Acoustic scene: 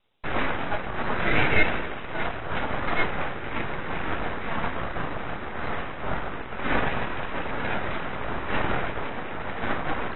cafe